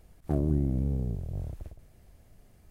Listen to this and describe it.
Belly rumble 2
Someone was rather hungry.
Recorded with Zoom H4n
driesenaar, human, peristalsis, stomach